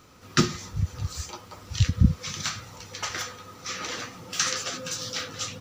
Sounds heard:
footsteps